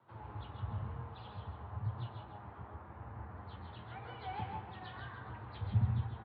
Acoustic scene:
park